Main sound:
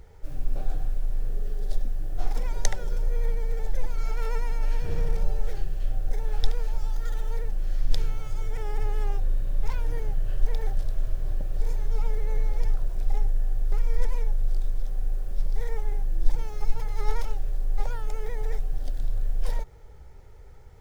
mosquito